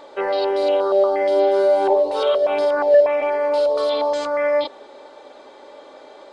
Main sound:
violin